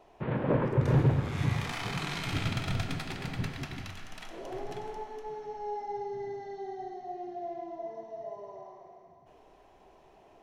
Halloween Werewolf Intro
More spooky Halloween sounds:
Please don't forget to credit TunePocket if you use our sounds. Thank you !
short, spooky, terror, background-sound, dark, scary, drama